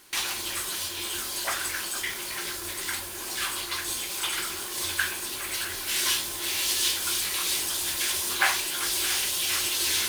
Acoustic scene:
restroom